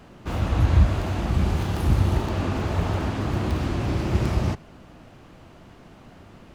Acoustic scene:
residential area